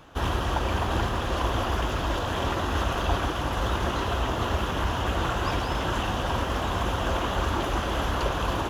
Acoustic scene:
park